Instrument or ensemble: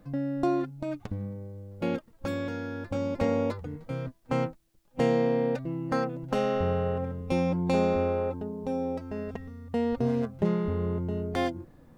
acoustic guitar